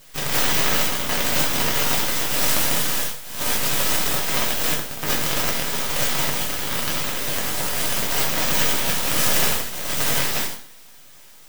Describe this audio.
20090405.hairy.chin
close-up of the noise of my chin being scratched, mono recording. Sennheiser MKH 60 into Shure FP24 preamp, Edirol R09 recorder
beard, body, closeness, female, fetish, hair, male, scratching, sex